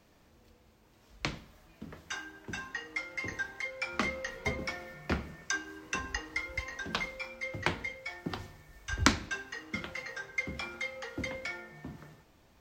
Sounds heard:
footsteps, phone ringing